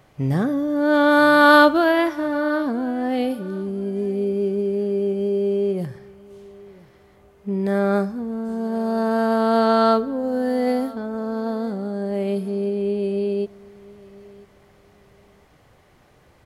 Girl singing mantra song next to the kitchen
girl, H1, song, Zoom, voice, mantra, human